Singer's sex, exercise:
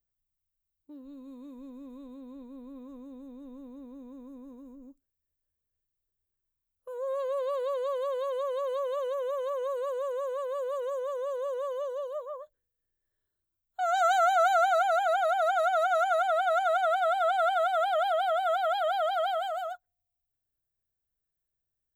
female, long tones